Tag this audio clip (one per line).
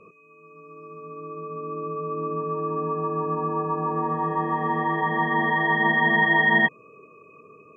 audiopaint
bell
sinewaves